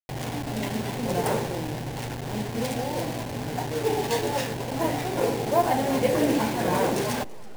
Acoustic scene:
restaurant